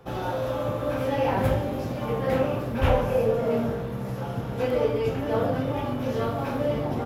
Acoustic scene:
cafe